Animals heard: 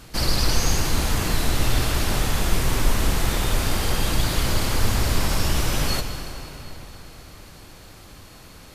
Black-throated Blue Warbler, Black-throated Green Warbler, Pine Warbler